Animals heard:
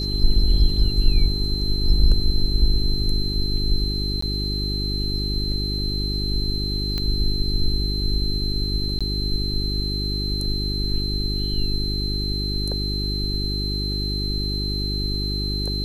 Chinese Hwamei, Eurasian Skylark, Hawaii Amakihi